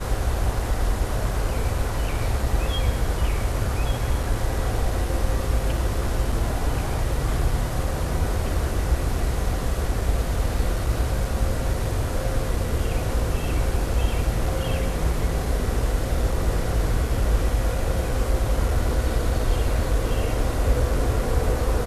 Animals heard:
American Robin